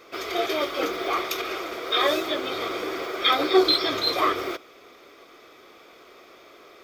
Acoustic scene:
bus